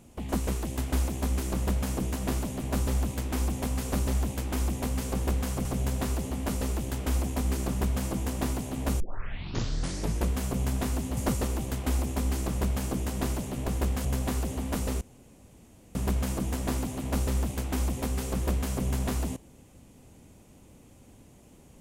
hope u like it did it on ableton live the beat and tune :D